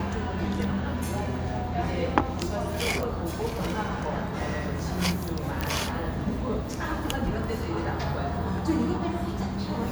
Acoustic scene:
cafe